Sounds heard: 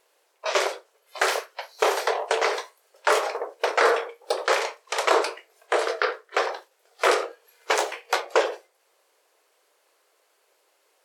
walk and footsteps